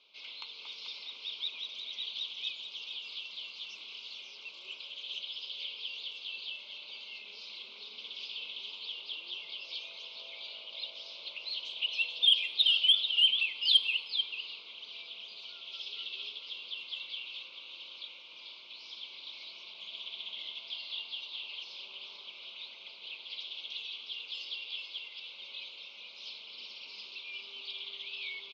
Birds in olive Grove In spain
Stereo recording of ambient sounds at the edge of an olive grove in southern Spain
I EQed down some of the vehicle sounds so this is mainly focused on bugs and birds
would recommend combining with your favorite wind sound to round out the low end
recorded with a pair of sm81's on an SD 702
ambient, birds, chirping, countryside, olive-grove